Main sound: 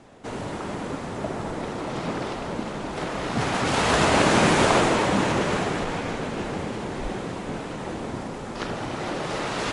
waves